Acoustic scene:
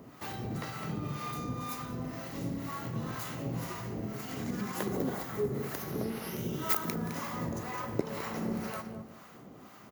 cafe